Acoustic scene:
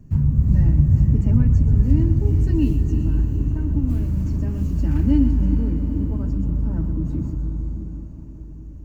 car